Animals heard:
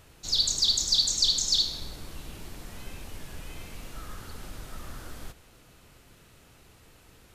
American Crow, Ovenbird, Red-breasted Nuthatch